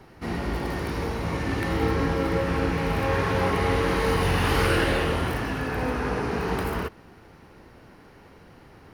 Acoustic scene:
street